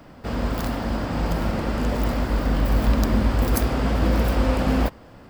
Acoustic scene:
residential area